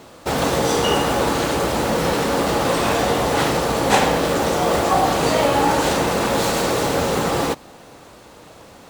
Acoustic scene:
restaurant